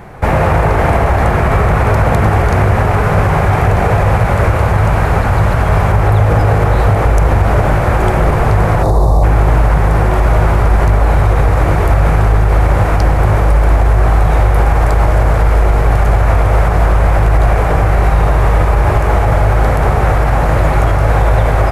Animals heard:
Song Sparrow